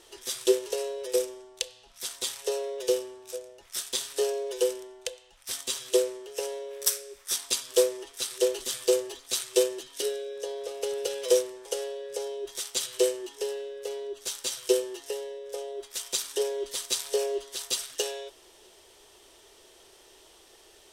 Calango2berimbau
Capoeira Mestre Calango was nice enough to do a couple of short recordings on the berimbau for me. A berimbau is a one stringed instrument with the string made from the inside liner of a truck tire, it has a claxia(sp?) a shaker with it and is modulated by placing the gourd against the stomach and removing it.
66, 67, birmbau, capoeira, hdp2, music, sennheiser, tascam